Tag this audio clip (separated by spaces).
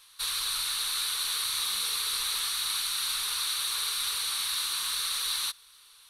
button cassette recorder sony tape